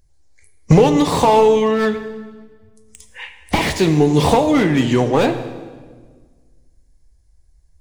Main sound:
speech